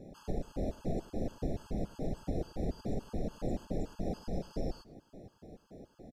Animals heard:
Black-throated Green Warbler